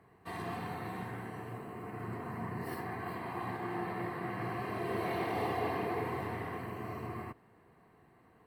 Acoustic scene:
street